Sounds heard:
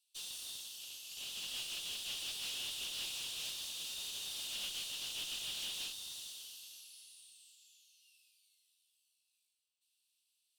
domestic sounds and home sounds